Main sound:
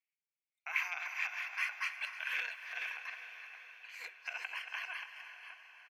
laughter